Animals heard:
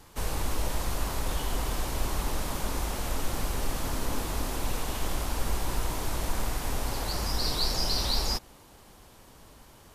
Common Yellowthroat